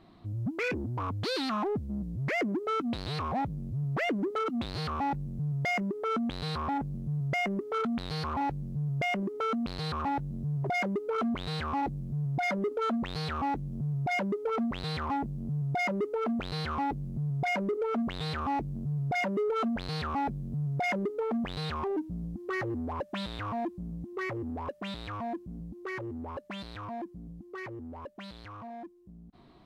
DemonSequence VCO SteinerFilter1
Dirty resonant varied sequence of a single VCO pulse tone through a Steiner low pass filter. The sequence is generated by a custom arduino based sequencer which generates pseudo-random control voltages and triggers. It's quite delightful.